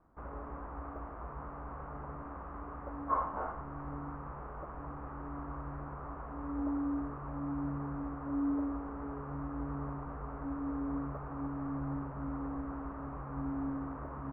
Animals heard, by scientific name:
Yersinella raymondii